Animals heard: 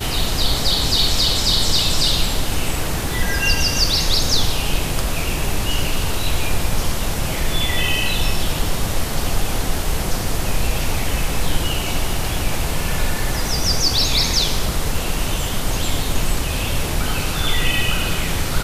American Crow, American Robin, Blackburnian Warbler, Blue-headed Vireo, Chestnut-sided Warbler, Ovenbird, Wood Thrush